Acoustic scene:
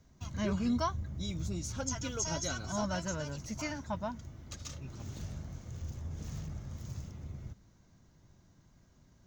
car